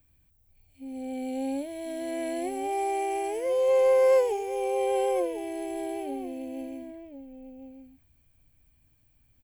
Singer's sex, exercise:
female, arpeggios